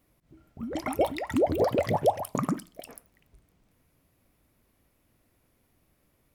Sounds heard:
water, liquid